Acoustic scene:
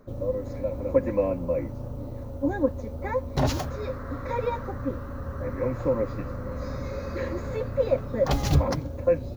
car